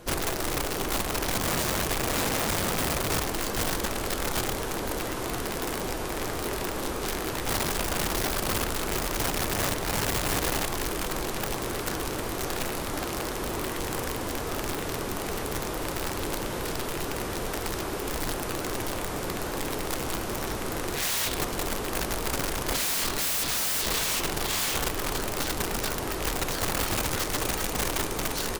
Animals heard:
Steller's Jay